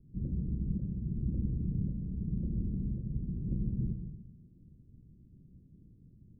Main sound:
valve